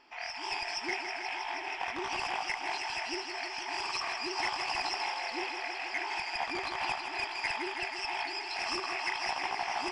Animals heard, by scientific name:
Boana raniceps, Leptodactylus fuscus, Leptodactylus labyrinthicus, Physalaemus albonotatus, Pithecopus azureus, Scinax fuscovarius